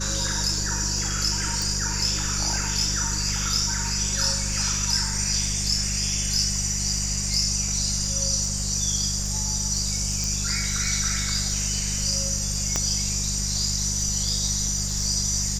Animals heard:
Buff-breasted Wren, Buff-throated Saltator, Hauxwell's Thrush, Screaming Piha, Solitary Black Cacique, Thrush-like Wren